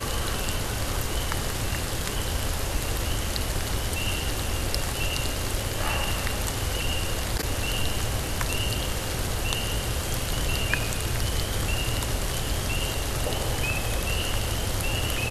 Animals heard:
Canada Goose, unidentified bird